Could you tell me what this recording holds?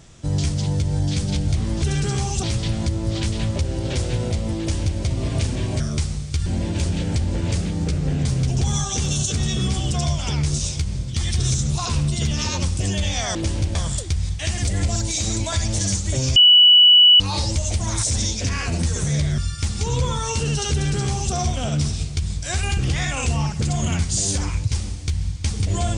All the music on these tracks was written by me. All instruments were played by me as well. If you would like to check out my original music it is available here:
TRAXIS The-Road-to-Oblivion